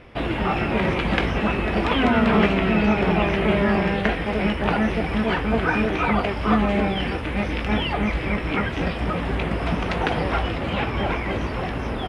bharatpur black-necked-stork grey heron
Lots of Asian openbill Storks and Grey Herons. Recorded 11 July 2006 in Bharatpur, India on a slightly windy day.
Sennheiser MKH-415T - Sounddevices 722 - Adobe Audition (some light eq' and normalisation)
bharatpur, bird, birds, field-recording, golden-triangle, heron, india, nature, stork